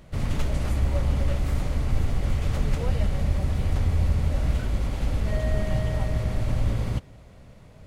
A sound of driving a bus.
bus, driving, people